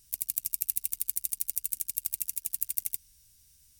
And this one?
A fast ticking sound made from some sort of clockwork mechanism running at full speed. Sounds almost similar to "Fast Ticking Slowing Down" (one of my other sounds) but a lot faster and not slowing down as much
clock, wind-up, clockwork, industrial, old, fast, ticking, time